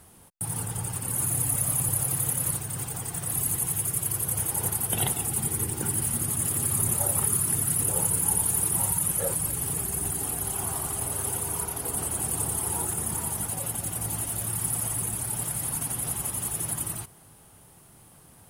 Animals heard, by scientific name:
Tettigonia viridissima